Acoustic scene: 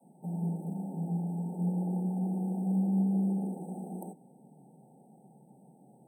street